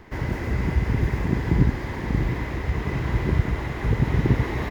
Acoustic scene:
street